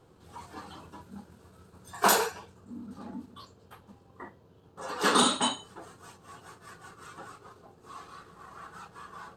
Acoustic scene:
kitchen